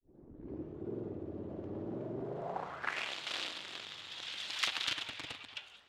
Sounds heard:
engine starting, motorcycle, engine, motor vehicle (road), vehicle